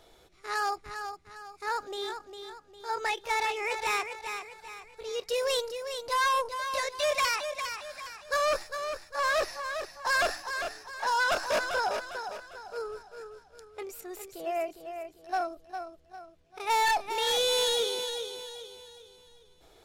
moan10 ECHO HIGH PITCH HELP ME
high pitch version of a cry of help me. This is with echo done on audiocity by Rose queen of scream